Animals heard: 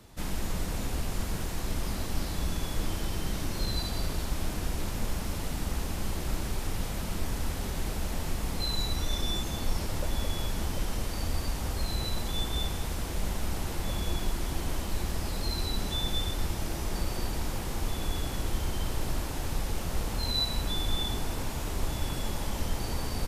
Black-capped Chickadee, Black-throated Green Warbler, Brown Creeper